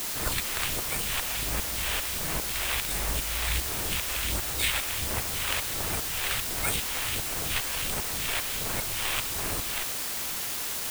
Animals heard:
Hawaii Amakihi